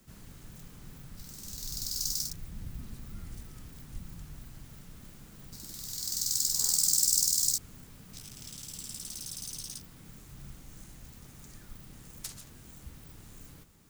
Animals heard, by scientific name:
Chorthippus biguttulus